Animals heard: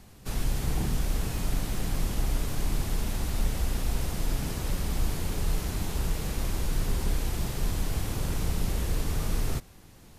American Crow